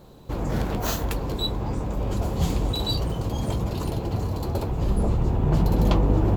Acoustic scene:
bus